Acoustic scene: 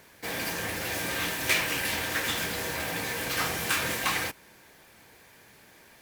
restroom